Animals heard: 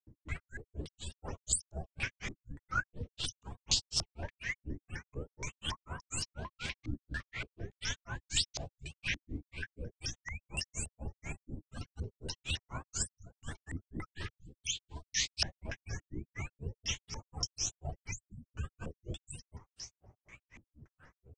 Black-capped Becard, Black-faced Antthrush, Bright-rumped Attila, Buff-breasted Wren, Dusky-capped Greenlet, Screaming Piha